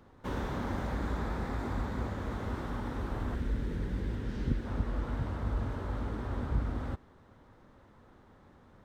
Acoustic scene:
street